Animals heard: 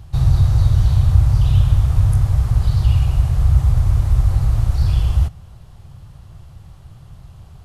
Ovenbird, Red-eyed Vireo